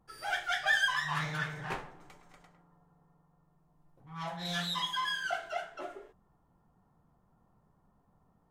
Opening and closing a creaky oven door. Recorded with AT4021 mics into a modified Marantz PMD661.